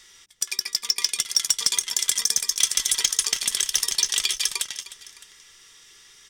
Shaking a pop tab inside of a can.